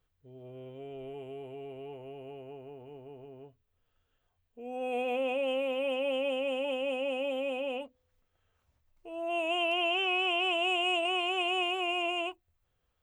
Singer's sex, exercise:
male, long tones